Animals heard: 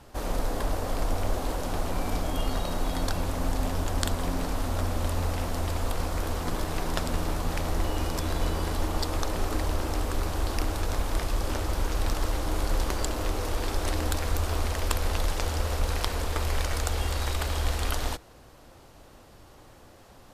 Hermit Thrush